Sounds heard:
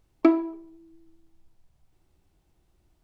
bowed string instrument, musical instrument, music